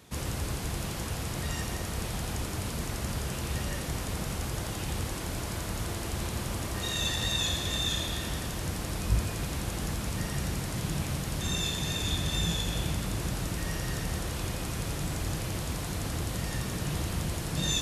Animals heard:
Blue Jay